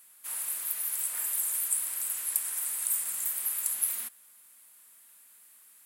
This is a different version of 'Bats ambience 1' that has been treated with a hipass filter to reduce everything below 5k or so because 6k is about the lowest pitch produced by the bats.
From a recording made underneath the 'Congress Bridge' in Austin Texas which is home to a large bat colony.